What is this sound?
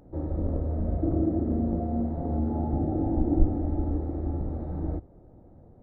Space ambience: space monster, dark atmosphere, screaming alien monster. Hard impact sounds, mutant beast, scary dark tone. Recorded and mastered through audio software, no factory samples. Made as an experiment into sound design, here is the result. Recorded in Ireland.
Made by Michaelsoundfx. (MSFX)
alien, ambience, ambient, atmosphere, dark, deep, drone, future, impact, pad, sci-fi, sounds, soundscape, space